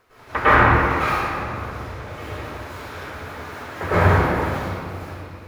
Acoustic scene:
restroom